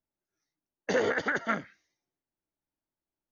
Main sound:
throat clearing